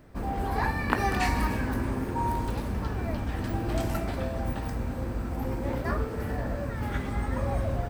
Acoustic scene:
park